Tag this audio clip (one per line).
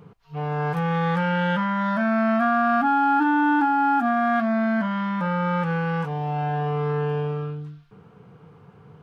scale
good-sounds
neumann-U87